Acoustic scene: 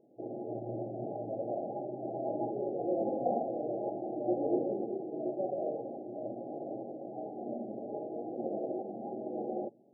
cafe